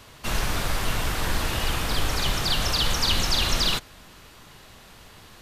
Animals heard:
American Robin, Ovenbird